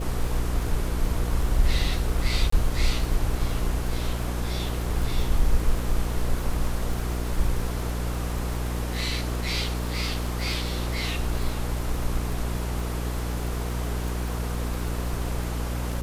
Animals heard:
Steller's Jay